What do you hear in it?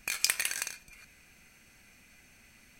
Queneau Bombe Peinture21
prise de son fait au couple ORTF de bombe de painture, bille qui tourne
boal, spraycan, spray, aerosol, painting